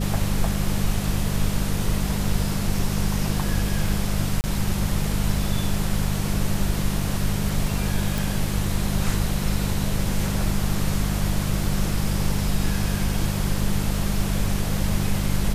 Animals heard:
Blue Jay, Pine Warbler